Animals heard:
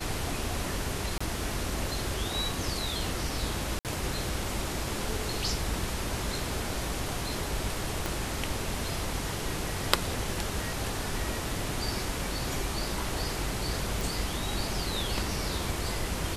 Rufous-collared Sparrow